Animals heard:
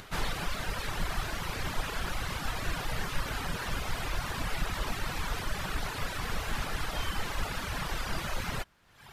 Hermit Thrush, Ovenbird